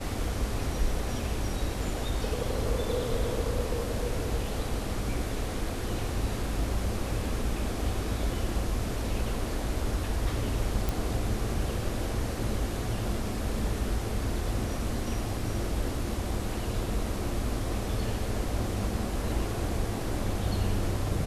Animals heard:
Song Sparrow